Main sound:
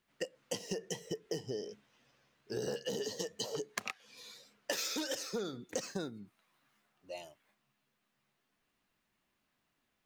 cough